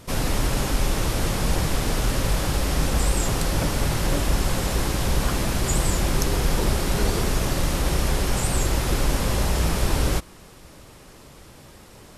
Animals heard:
unidentified bird